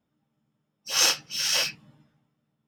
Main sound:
sniff